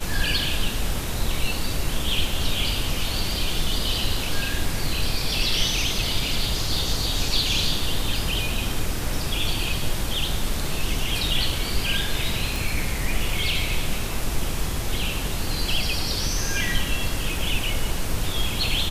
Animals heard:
Black-throated Blue Warbler, Blue Jay, Eastern Wood pewee, Ovenbird, Red-eyed Vireo, Rose-breasted Grosbeak, Wood Thrush